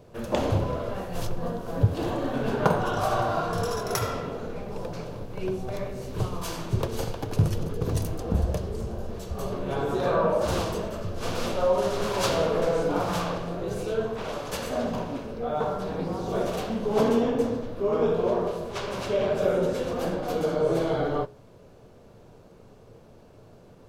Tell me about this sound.
film set roomy voices and gaffers working thuds, gels rolling up in large hall1
voices, film, working, set, crew, gaffers, roomy